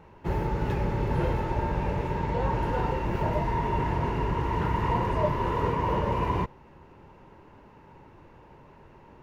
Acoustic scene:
subway